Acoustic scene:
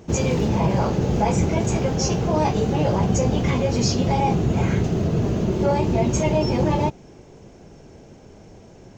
subway